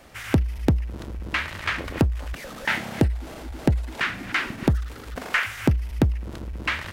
lo-fi idm
beat distrutti e riassemblati , degradazioni lo-fi - destroyed and reassembled beats, lo-fi degradations